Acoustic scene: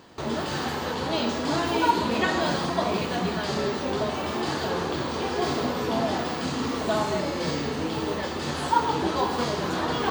cafe